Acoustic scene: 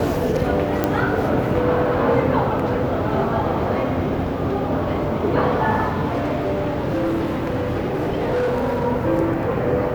crowded indoor